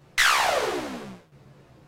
sfx-fuzz-sweep-3
Made with a KORG minilogue
fx, game, synthesizer, sfx, sound, effect